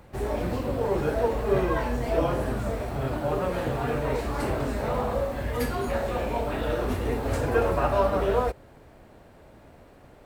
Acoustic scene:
cafe